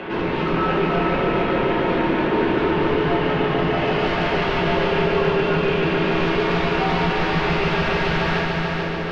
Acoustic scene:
subway station